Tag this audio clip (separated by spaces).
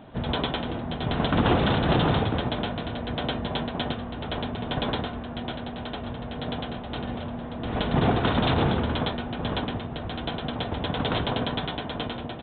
window urban bus city transantiago traffic glass rattle